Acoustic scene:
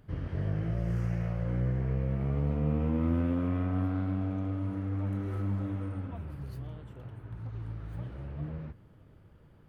street